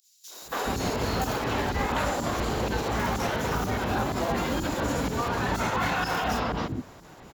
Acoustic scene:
restaurant